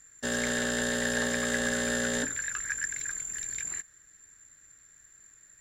Sound of my Breville Icon Triple Pump Espresso Machine making a cup of espresso.